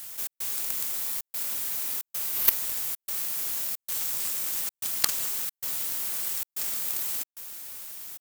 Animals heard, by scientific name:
Poecilimon affinis